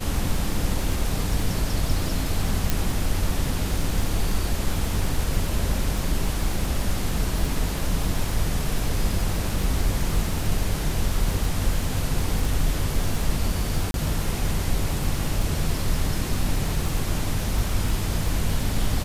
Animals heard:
Black-throated Green Warbler, Ovenbird, Yellow-rumped Warbler